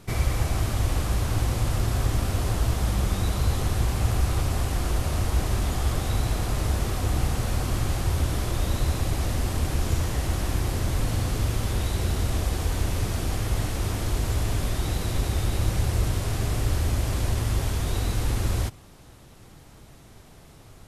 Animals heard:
Pileated Woodpecker